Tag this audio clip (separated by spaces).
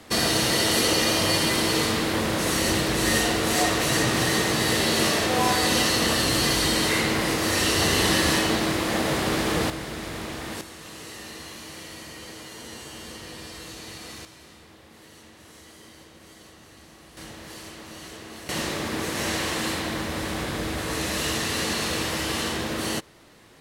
ambiance ambience ambient atmosphere background city factory field-recording interior metal soundscape